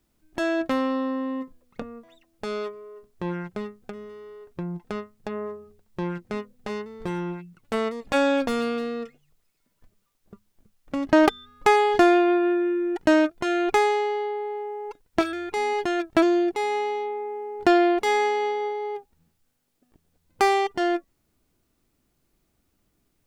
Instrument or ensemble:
acoustic guitar